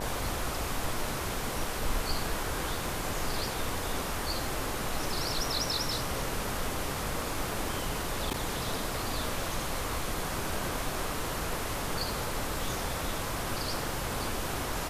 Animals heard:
Dusky Flycatcher, MacGillivray's Warbler, Spotted Towhee